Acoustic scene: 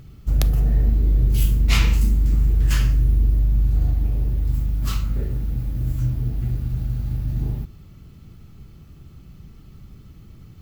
elevator